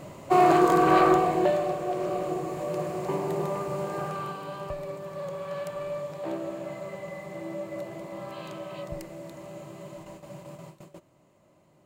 Melancholia Tape Loop
The recording was made on tape. Sony TCM 200-DV recorder. After recording, I decided to go outside and record what happened to a friend on the Zoom h1n recorder, but the creaking from a freight train intruded into the recording.
sad, vintage, depressive